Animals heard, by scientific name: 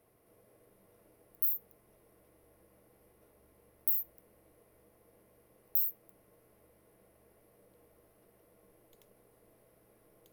Isophya rhodopensis